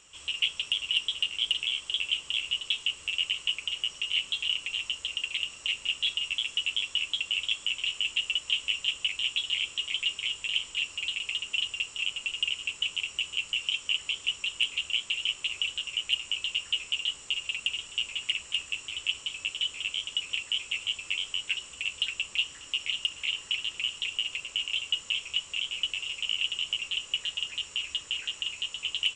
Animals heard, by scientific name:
Boana bischoffi, Sphaenorhynchus surdus